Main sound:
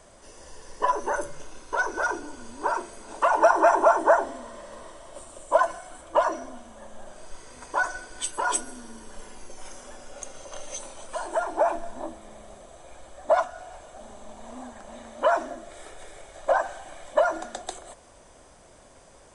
dog bark